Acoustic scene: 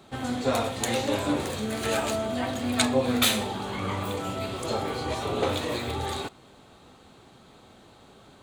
restaurant